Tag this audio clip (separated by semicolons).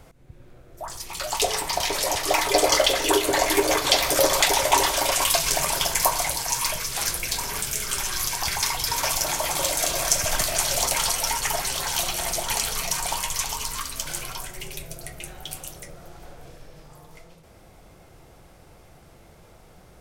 poo; pee; campus-upf; UPF-CS13; drop; clean; bathroom; urine